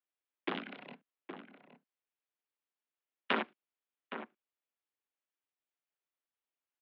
paper towel tear perforated
Paper towel being teared, perforated edge.
Recorded with H5 Zoom with NTG-3 mic.
perforated, fast, tearing, paper, towel, tear, slow